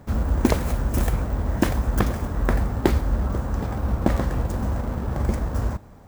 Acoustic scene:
park